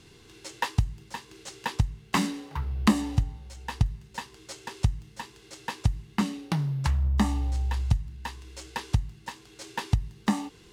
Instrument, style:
drum kit, latin